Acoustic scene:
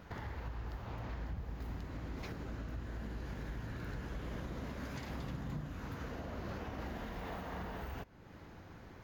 street